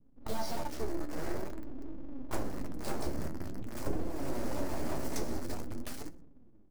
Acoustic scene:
elevator